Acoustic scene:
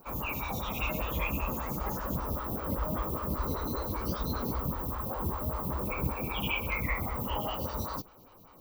park